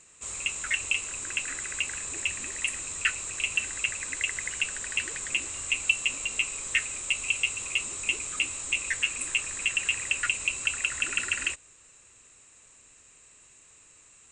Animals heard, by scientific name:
Boana bischoffi, Leptodactylus latrans, Sphaenorhynchus surdus